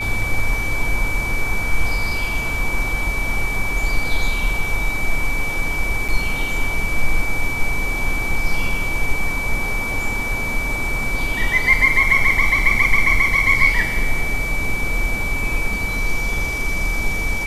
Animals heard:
Pileated Woodpecker, Red-eyed Vireo